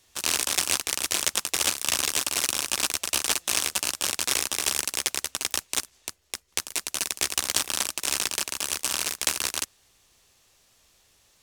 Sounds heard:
fireworks, explosion